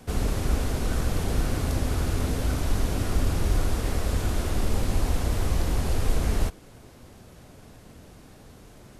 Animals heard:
American Crow